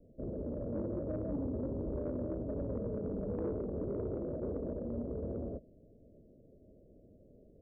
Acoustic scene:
crowded indoor